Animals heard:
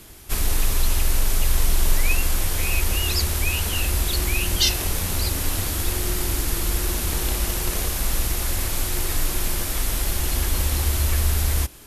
Hawaii Amakihi, Red-billed Leiothrix